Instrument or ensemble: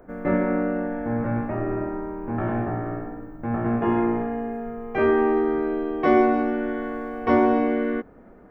solo piano